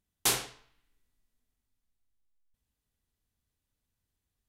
i just recorded some IRs of different rooms of my appartement with a sine sweep and that tool of voxengo.
This is how it sounds like when you listen to music coming from my room sitting in the kitchen